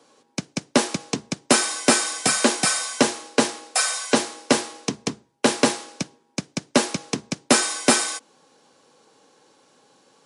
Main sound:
drums